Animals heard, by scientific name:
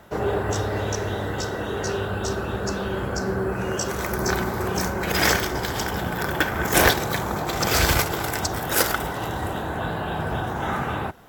Magicicada cassini